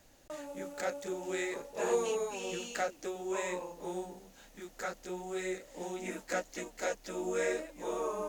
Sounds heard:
human voice